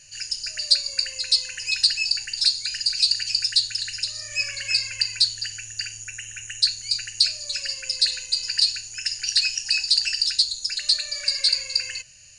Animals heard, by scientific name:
Dendropsophus minutus, Dendropsophus nanus, Leptodactylus podicipinus, Physalaemus albonotatus